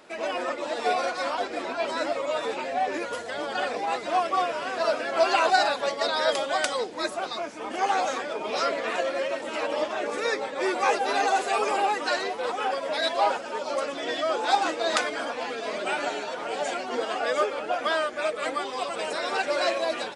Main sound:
shout